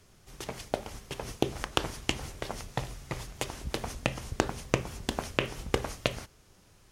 Pasos rápidos loseta
Trotando en loseta. Running on tile.
corriendo, footsteps, loseta, pasos, running, tile